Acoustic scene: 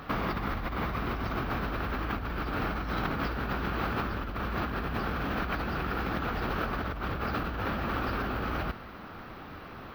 park